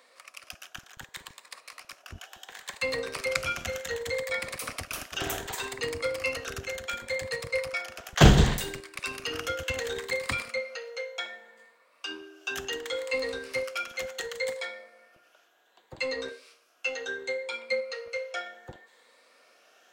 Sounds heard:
keyboard typing, phone ringing, window open close